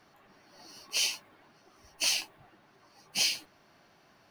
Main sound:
sniff